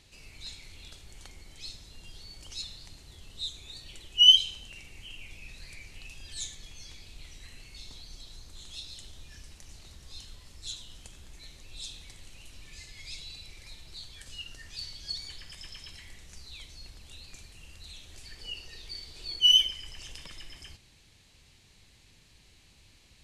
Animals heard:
Apapane, Hawaii Creeper, Iiwi, Red-billed Leiothrix